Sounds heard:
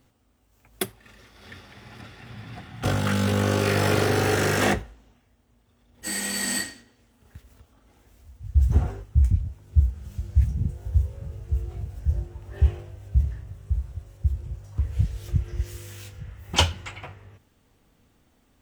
bell ringing, coffee machine, door open close, footsteps